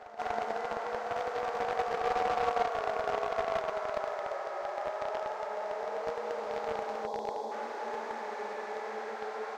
Space Drone 09
This sample is part of the "Space Drone 1" sample pack. 5 minutes of pure ambient space drone. Another drone with slow frequency changes on random tones, but less bright than the previous one.
drone, ambient, reaktor, soundscape, space